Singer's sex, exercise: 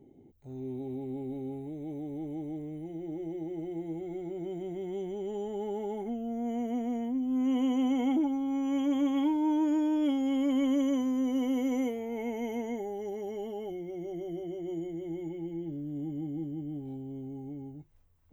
male, scales